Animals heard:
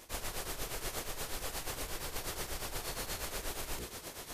Black-throated Green Warbler